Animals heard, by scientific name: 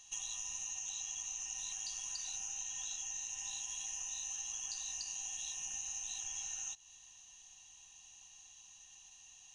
Dendropsophus nanus